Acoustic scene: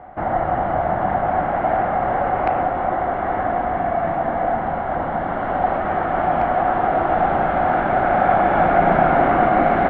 residential area